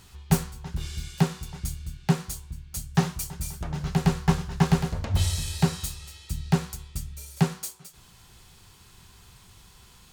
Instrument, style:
drum kit, rock